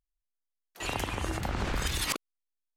Rubber Crunch whoosh
Whoosh that goes from rubber to crunchy metal with a sucking punch at the end. No reverb.
whoosh, rubber